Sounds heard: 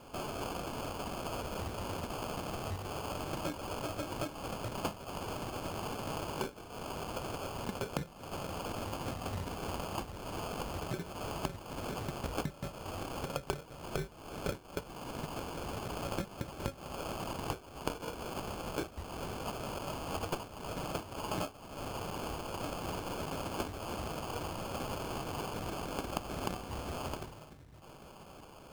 cutlery dishes, running water